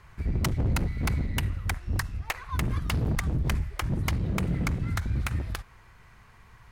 about the school FRLG school bell
school bell with hands
rennes, schoolbell